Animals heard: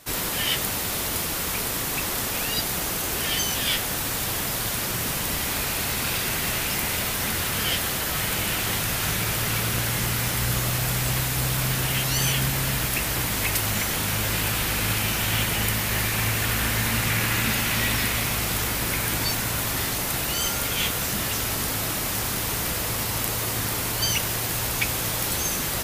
Gray-backed Camaroptera